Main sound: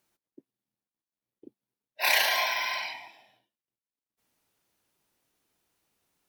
sigh